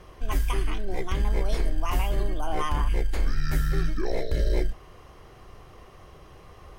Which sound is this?
Muku Hulu Tala
The boys were on one last night. You can say what you will about Garden Gnomes but every once in a while the produce something like this.
150, BPM, funny, hulu, human, muku, Native, percussion, primal, savage, song, stupid, tala, tribal, vocal